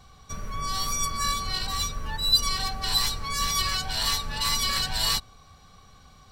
Squeaking ventilator in a window
An old plastic ventilator ist being opened and closed. You hear the blades spinning from the incoming air.
Recorded in Genoa, Italy.
blowing, fieldrecording, squeeking, field, field-recording, wind, weird, air, air-conditioning, fan, blow, ventilator, ventilation, recording, noise, conditioning, squeaking, vent